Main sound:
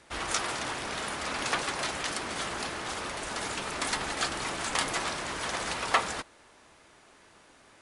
rain